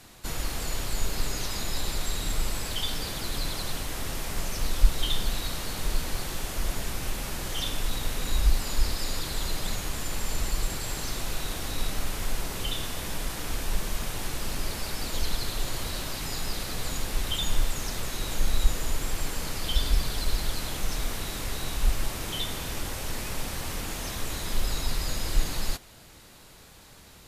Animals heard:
Golden-crowned Kinglet, Mountain Chickadee, Western Tanager, Yellow-rumped Warbler